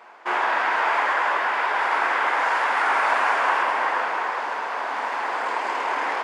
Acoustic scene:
street